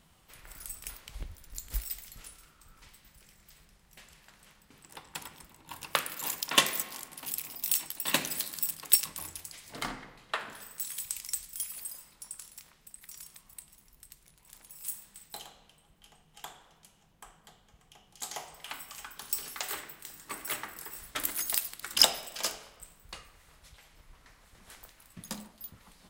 everything should be recorded. coming home
From ESBR-pack. A short walk down the street before coming home.
street, closure, steps, birds, doors, opening, machines, noise, keys